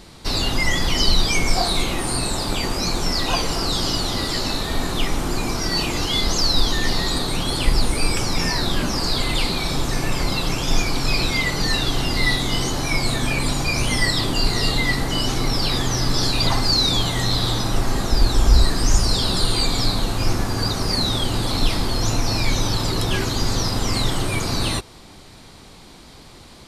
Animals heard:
Yellow-backed Oriole